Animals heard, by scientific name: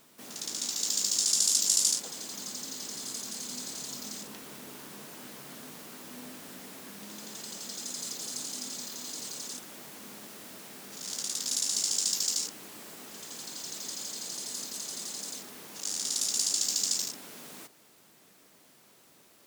Chorthippus biguttulus